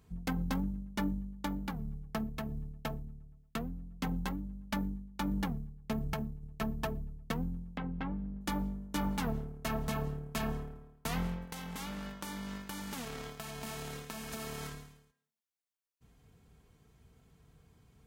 Dirty Lead Synth F (128 BPM)
Dirty Lead Synth house electro club F (128 BPM)
club, BPM, electro, Lead, Synth, F, Dirty, house, 128